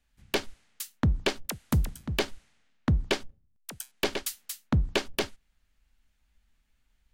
Electro Fab 001
Produced for music as main beat.
drum, loops, industrial, electro